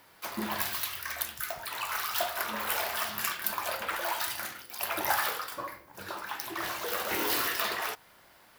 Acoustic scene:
restroom